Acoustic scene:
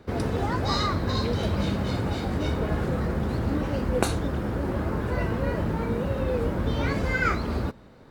residential area